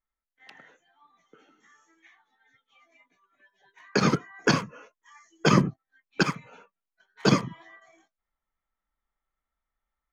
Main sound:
cough